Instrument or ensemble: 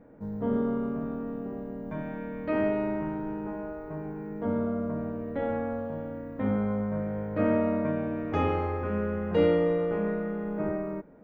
solo piano